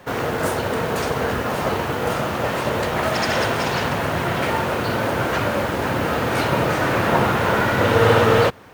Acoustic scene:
residential area